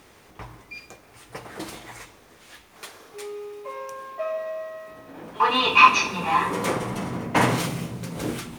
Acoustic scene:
elevator